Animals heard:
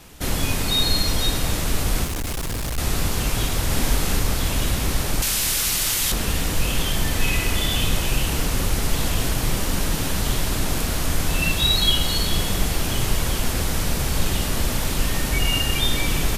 Hermit Thrush